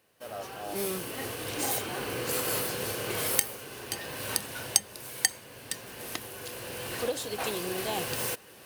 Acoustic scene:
restaurant